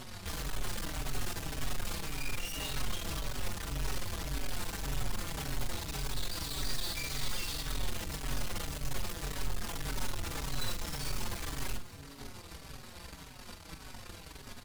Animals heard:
Hermit Thrush, Ovenbird